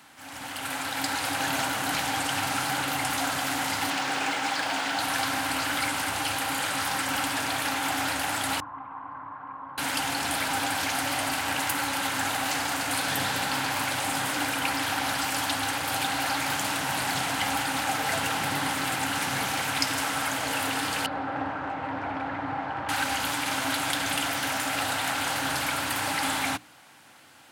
WATRDrip-close-int indoor-pool ASD lib-zoom-H4N-stephan
Sound of an indoor overflowing pool.
indoor, pool, drip